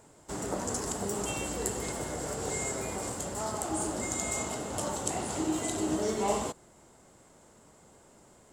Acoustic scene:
subway station